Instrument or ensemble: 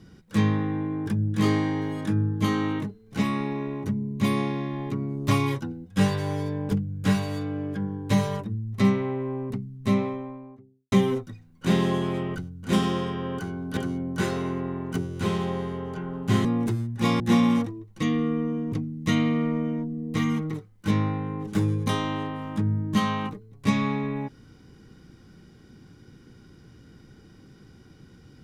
acoustic guitar